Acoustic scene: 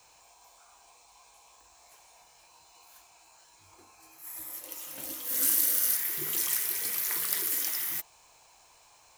restroom